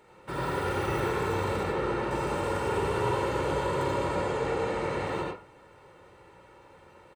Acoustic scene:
street